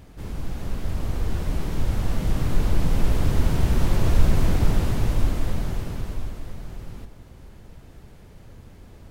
**Production
Made using only Audacity :
- Generate a red noise (amplitude 0.8)
- Apply different cross fade in and fade out a cross to partition the sound
- Apply an echo (delay 15, decreasing 0,5)
- And apply a grave effect (5)
**Typologie: Impulsion variée
**Morphologie :
Masse : son cannelé
Timbre harmonique : bersant, calme, paisible
Grain : le son parait rugueux, impression de matière
Allure : le son ne comporte pas de vibrato
Dynamique : l'attaque est douce, ouverture lente
Profil mélodique : variation serpentine